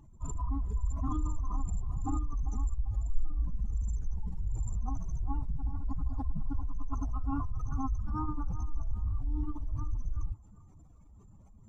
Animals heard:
Egyptian Goose